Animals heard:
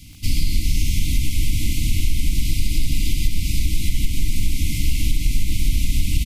Black-throated Blue Warbler, Dark-eyed Junco